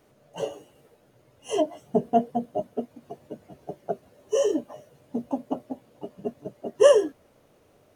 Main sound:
laughter